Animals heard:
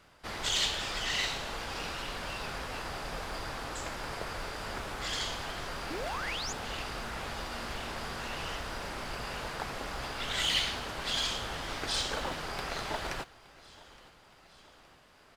Crimson-fronted Parakeet, Rufous-capped Warbler